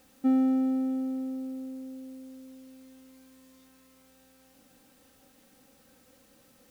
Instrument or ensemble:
piano